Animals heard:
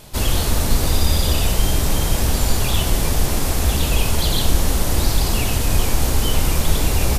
American Robin, Red-eyed Vireo, Song Sparrow